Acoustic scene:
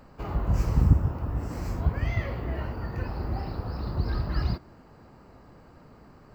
street